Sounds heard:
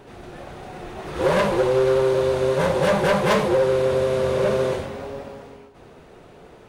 race car and auto racing, accelerating and revving and vroom, car, motor vehicle (road), vehicle, engine